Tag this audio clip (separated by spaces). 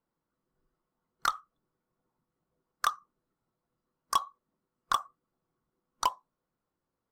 click button